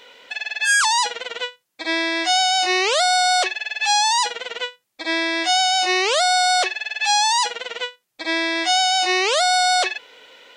Violin MIDI passage
Small violin passage recorded from Guitar Pro
violin, Guitarpro, MIDI, pitched, high